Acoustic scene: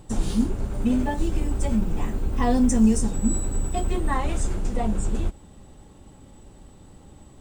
bus